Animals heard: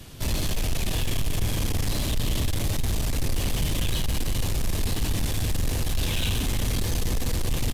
Blue Jay, Red-eyed Vireo